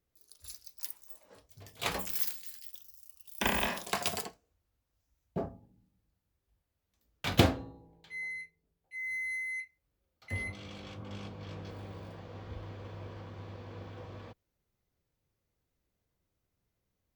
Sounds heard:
footsteps, keychain, microwave